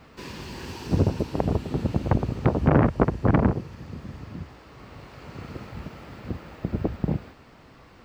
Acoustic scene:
street